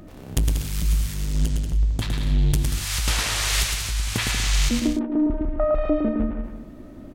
Surachai Morphagene Reel
"Created and formatted for use in the Make Noise Morphagene. The sounds contain elements that I’m drawn to like dynamics, distortion, rhythm, and artifact noise. If users are looking for noise floors, breathing drum loops, and grimy textures, hopefully they will find it inspiring or useful enough to let it occupy the 64.7 MB of space on their MicroSD cards."
dynamics, drumloop, grimy-texture, rhythm, distortion, morphagene